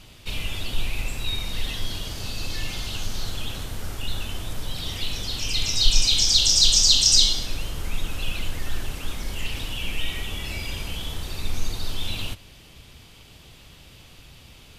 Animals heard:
American Robin, Ovenbird, Red-eyed Vireo, Rose-breasted Grosbeak, Veery, Wood Thrush